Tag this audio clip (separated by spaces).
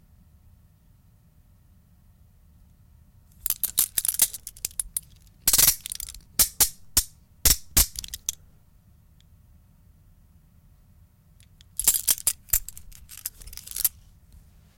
closed handcuff